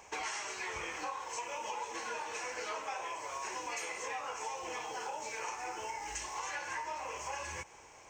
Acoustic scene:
crowded indoor